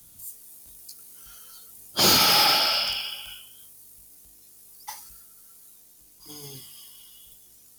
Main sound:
sigh